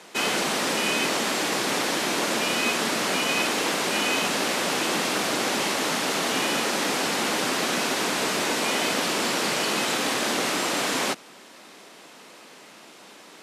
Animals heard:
Golden-crowned Kinglet, Red-breasted Nuthatch, Yellow-rumped Warbler